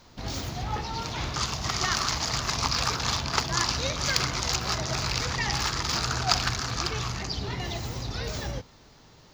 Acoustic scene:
park